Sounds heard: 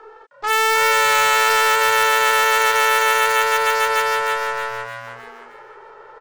trumpet, brass instrument, musical instrument, music